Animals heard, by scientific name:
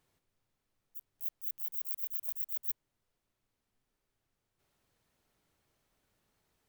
Phaneroptera falcata